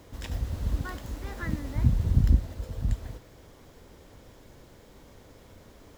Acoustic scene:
park